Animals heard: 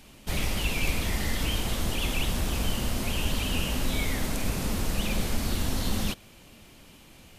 Red-eyed Vireo, Rose-breasted Grosbeak